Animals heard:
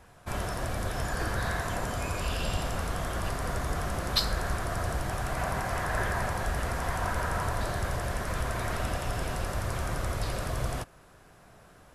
Red-winged Blackbird